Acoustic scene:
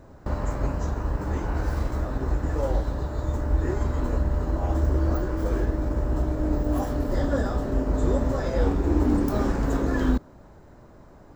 bus